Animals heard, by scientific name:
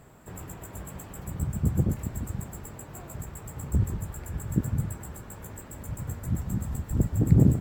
Decticus albifrons